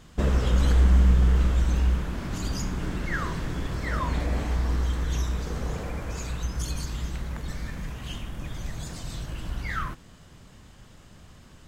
Birds fair outside of Jogjakarta. Java, Indonesia.
- Recorded with iPod with iTalk internal mic.